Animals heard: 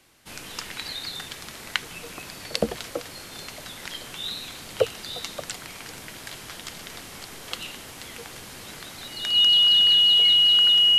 Apapane, Hawaii Creeper